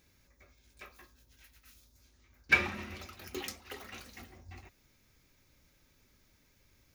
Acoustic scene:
kitchen